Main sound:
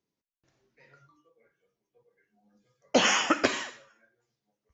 cough